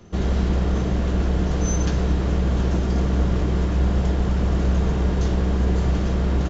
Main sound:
fan